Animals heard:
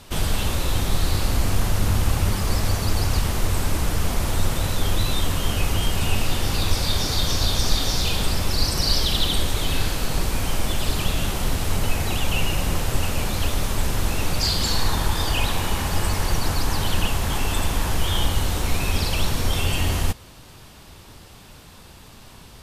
American Robin, Black-throated Blue Warbler, Chestnut-sided Warbler, Mourning Warbler, Ovenbird, Red-eyed Vireo, Rose-breasted Grosbeak, Scarlet Tanager, Veery, Yellow-bellied Sapsucker